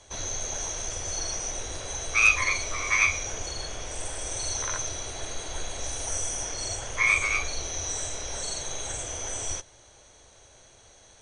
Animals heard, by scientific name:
Boana albomarginata, Leptodactylus notoaktites, Phyllomedusa distincta